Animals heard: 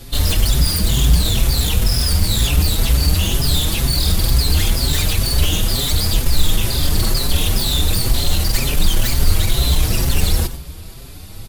Eurasian Skylark